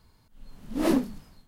Raw audio of me swinging bamboo close to the recorder. I originally recorded these for use in a video game. The 'C' swings are much slower.
An example of how you might credit is by putting this in the description/credits:
And for more awesome sounds, do please check out my sound libraries.
The sound was recorded using a "H1 Zoom recorder" on 18th February 2017.